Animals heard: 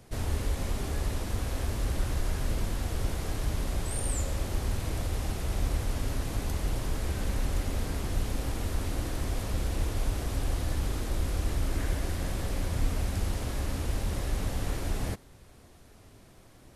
unidentified bird